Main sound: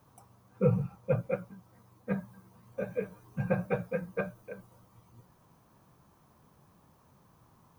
laughter